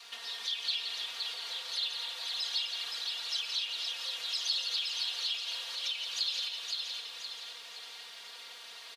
Cyprus dawn chorus
A recording i made last April outside my house in Cyprus.You can hear house sparrows, a collared dove, a rooster in the distance and a bird which i don't know what it is.
Update.
After many years I found out that the unknown bird in the recording was a quail.
Some people in Cyprus grow up quails either for the eggs they produce and they pickle them, or some others like the meat of the quail when they grow up.
I used my minidisc recorder with a stereo microphone but the sound is mono because my laptop hasn't got a stereo line in.
ambient-sound, birds, cyprus, dawn-chorus